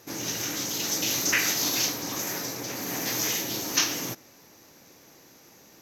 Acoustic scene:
restroom